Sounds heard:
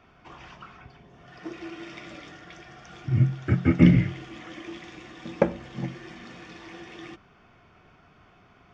running water, toilet flushing